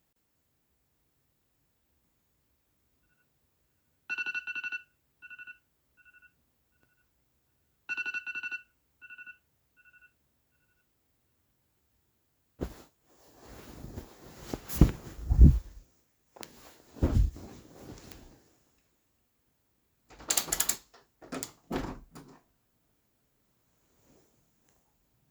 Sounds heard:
phone ringing, window open close